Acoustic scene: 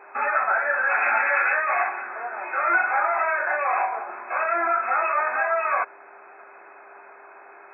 crowded indoor